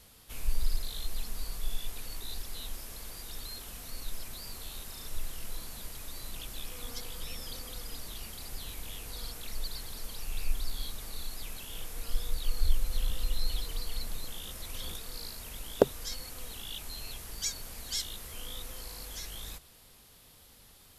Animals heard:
Eurasian Skylark, Hawaii Amakihi